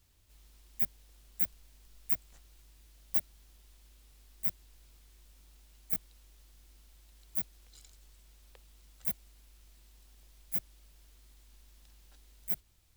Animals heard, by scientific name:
Phaneroptera falcata